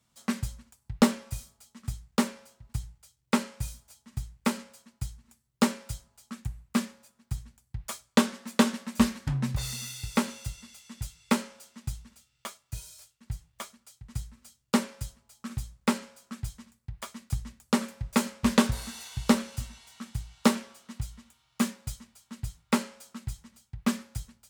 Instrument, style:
drum kit, rock